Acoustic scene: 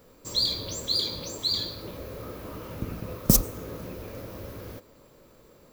park